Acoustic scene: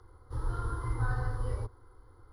elevator